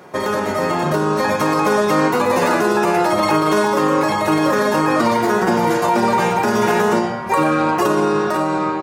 Old Fasioned Auto Piano
An old automatic piano like those found in saloons or entertainment facilities circa 1940s. Part of a collection at Musee Mechanique in San Francisco, operates on quarters and plays sounds through old paper reels with cutouts.